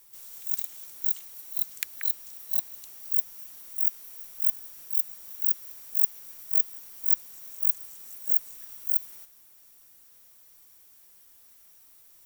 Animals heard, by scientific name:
Metrioptera saussuriana